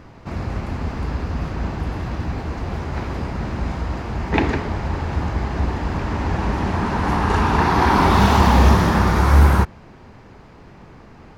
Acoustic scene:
residential area